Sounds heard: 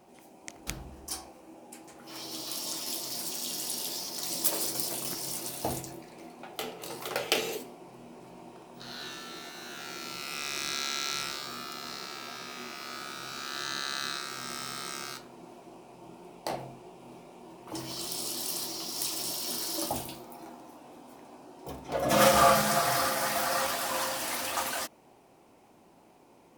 door open close, running water, toilet flushing